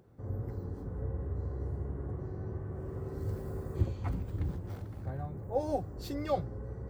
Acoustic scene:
car